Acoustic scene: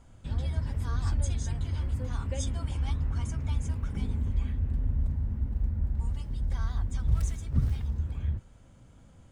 car